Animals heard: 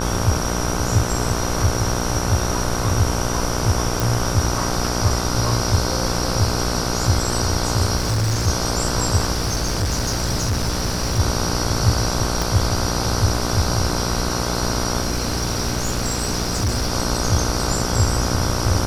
Andean Emerald